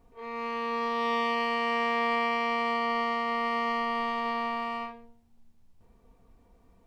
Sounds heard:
bowed string instrument, musical instrument, music